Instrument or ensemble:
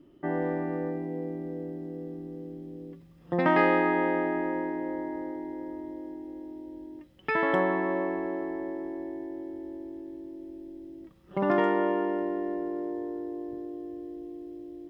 electric guitar